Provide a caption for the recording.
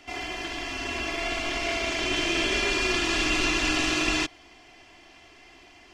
SYnth NoisesAXz
Artificially produced clips to be used for whatever you wish. Mix them, chop them, slice 'em and dice 'em!
Alien, Ambiance, Artificial, machine, Machinery, Noise, strange, Synthetic